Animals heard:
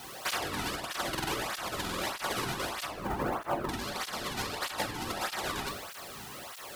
Black-throated Blue Warbler, Ovenbird